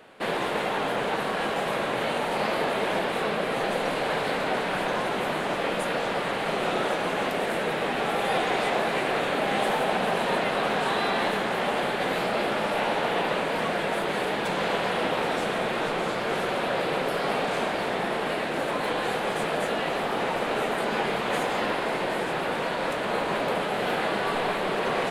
Large crowd from above stereo
A clean raw stereo recording of about a thousand people chatting with each other. No distinct dialogue. Recorded in stereo on an H4n. The microphone was positioned about 20 feet above and to the side of the crowd. Recorded in a big space with huge ceilings--would be suitable for a theatre, auditorium, rally, sports game, etc., but an experienced editor might be able to make this into an outdoor scene as well. There might be minimal handling noise.
ambiance, ambience, auditorium, Crowd, field-recording, hall, indoor, indoors, inside, people, stereo, talking, theatre, voices